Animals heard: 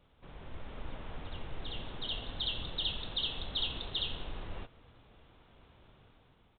Ovenbird